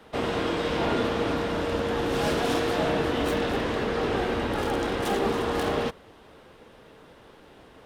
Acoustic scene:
crowded indoor